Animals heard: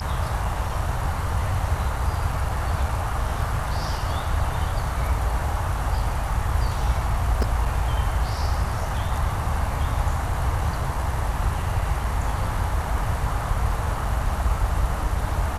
American Woodcock, Gray Catbird